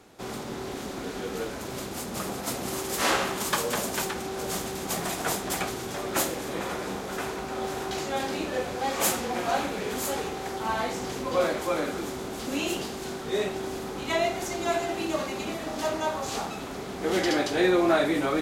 Ambient in a kitchen in a restaurant in Spain, that includes cutlery, appliances, cutting, chopping and frying with some air conditioning